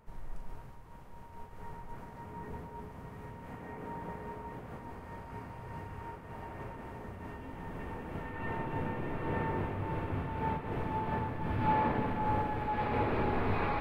Boeing 777F takeoff
Boeing 777 freighter taking off; engine type is General Electric GE90.